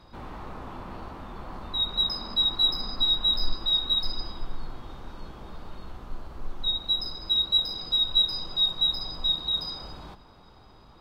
Morning birds spring may Omsk
birds, city, morning, Omsk, pcm-d50, Russia, spring